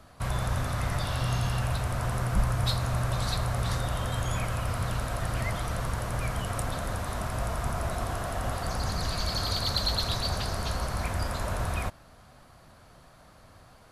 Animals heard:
Gray Catbird, Red-winged Blackbird, Swamp Sparrow